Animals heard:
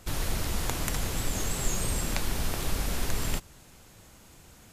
Black-and-white Warbler, Golden-crowned Kinglet